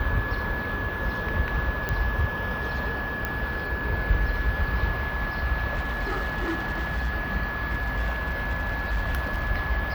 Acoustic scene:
park